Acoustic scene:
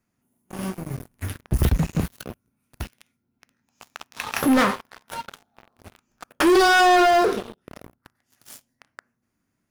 restroom